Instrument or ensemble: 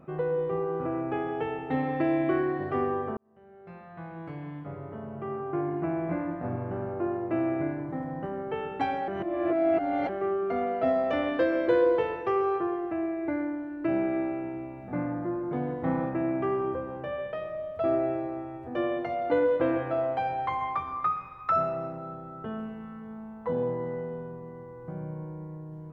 solo piano